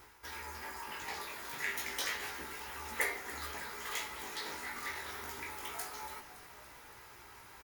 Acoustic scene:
restroom